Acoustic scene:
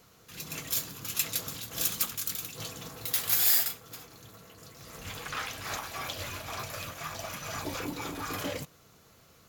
kitchen